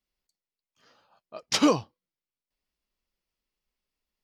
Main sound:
sneeze